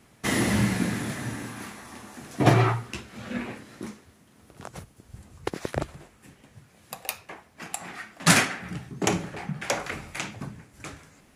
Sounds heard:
door open close, footsteps, light switch, vacuum cleaner, wardrobe drawer open close